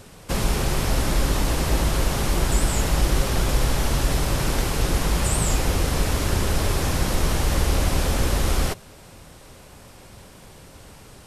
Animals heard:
unidentified bird